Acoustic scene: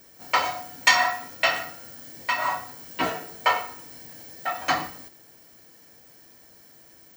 kitchen